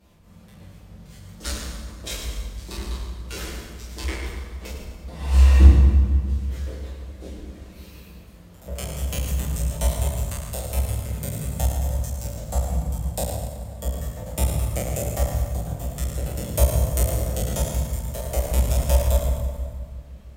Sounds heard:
footsteps, keyboard typing